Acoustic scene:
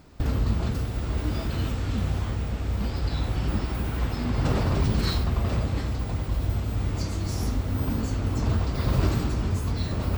bus